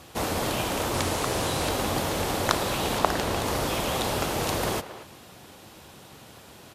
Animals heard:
Red-eyed Vireo